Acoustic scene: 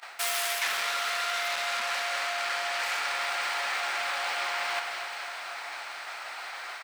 subway